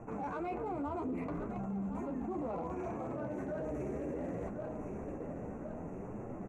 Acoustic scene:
cafe